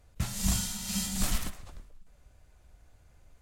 Scraping and hitting a metallic hollow object. Sounds a bit like a trash bin. Recorded in stereo with Zoom H4 and Rode NT4.